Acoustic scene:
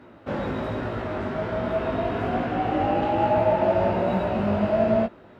subway station